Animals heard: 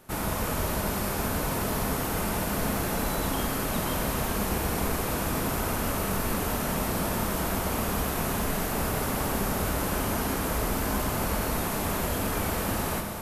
Clark's Nutcracker, White-crowned Sparrow